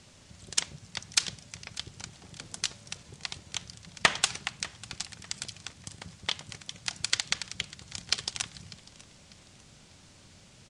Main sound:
fire